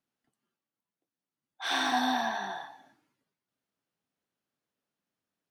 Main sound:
sigh